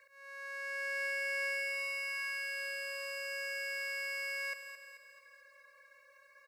buzzring1-chiptone
8-bit, 8bit, arcade, chip, chippy, chiptone, decimated, game, lo-fi, retro, vgm, video-game, videogame